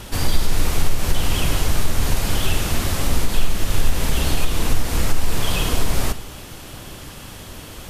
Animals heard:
Red-eyed Vireo